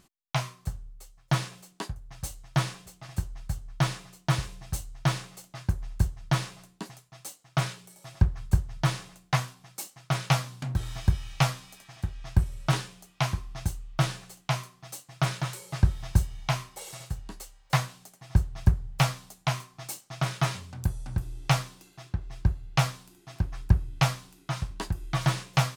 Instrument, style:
drum kit, rock